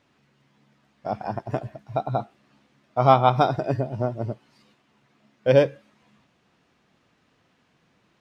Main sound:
laughter